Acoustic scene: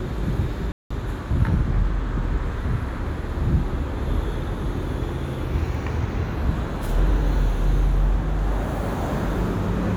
street